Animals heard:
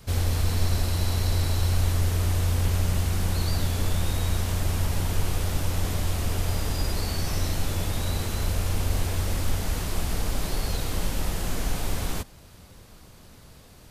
Black-throated Green Warbler, Eastern Wood pewee, Pine Warbler